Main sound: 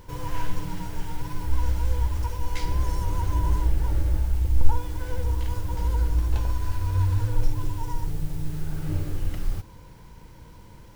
mosquito